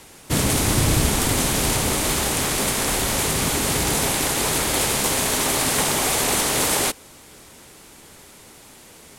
Rain with one close, loud thunderclap in a quiet city. Recorded with an Olympus DM-550 on wide directivity mode (DVM).